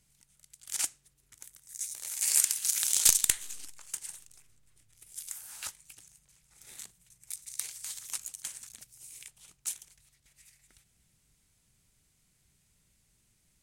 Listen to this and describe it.
Peling Onions
Primo, vegetables, LM49990, chef, EM172